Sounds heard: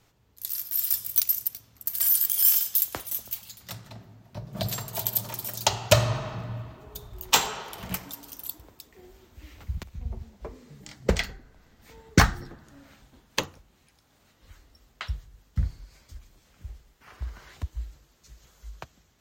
door open close, footsteps, keychain, light switch